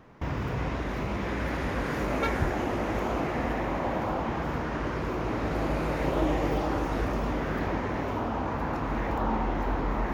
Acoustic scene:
street